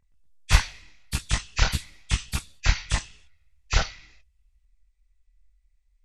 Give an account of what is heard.
Multi layered recording of clapping and clicking. with a touch of reverb on the clicks.